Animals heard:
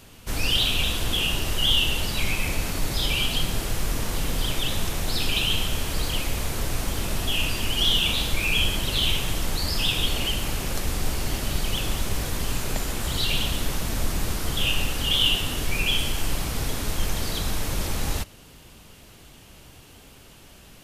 Red-eyed Vireo, Scarlet Tanager